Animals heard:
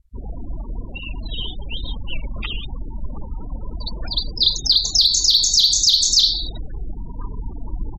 Black-throated Blue Warbler, Ovenbird, Prairie Warbler, Scarlet Tanager